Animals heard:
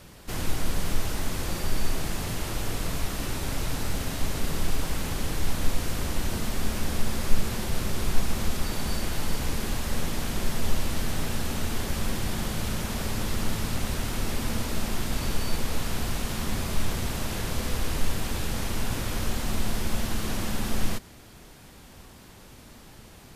Black-throated Green Warbler